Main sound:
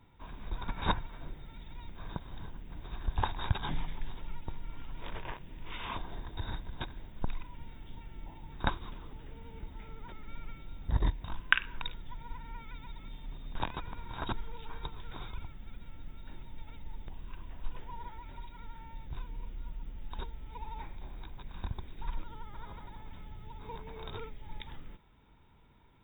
mosquito